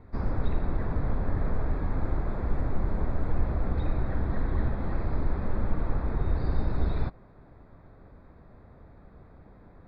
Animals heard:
American Robin, Black-and-white Warbler, Chestnut-sided Warbler, White-throated Sparrow